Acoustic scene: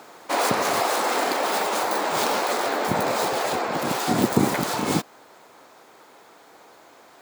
residential area